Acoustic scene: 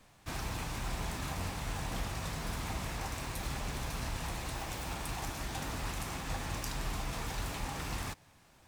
residential area